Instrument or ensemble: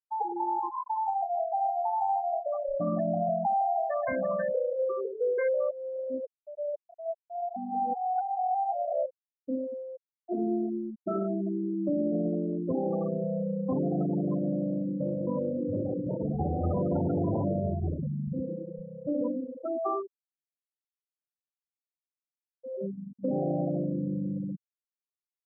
solo piano